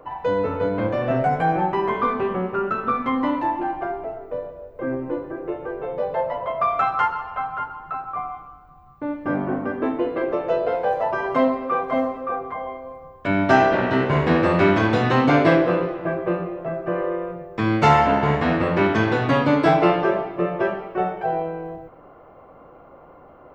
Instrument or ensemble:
solo piano